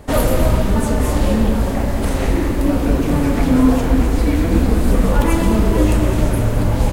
-134 OLOMUC calm university square doors strange gate Olomuc
Recording from a university square at Olomuc.
gate, talks